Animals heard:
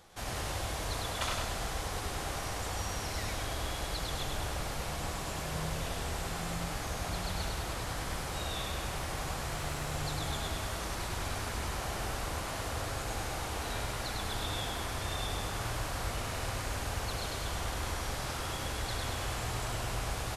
American Goldfinch, Blue Jay, Song Sparrow